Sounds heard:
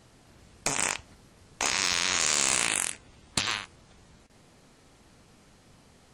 fart